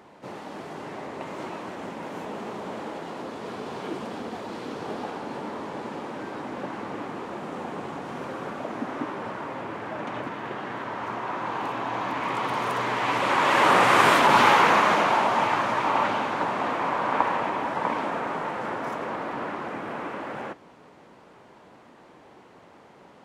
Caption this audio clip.
Ambiente - trafico ligero 2
Ambience from light traffic
MONO reccorded with Sennheiser 416 and Fostex FR2
car, city, traffic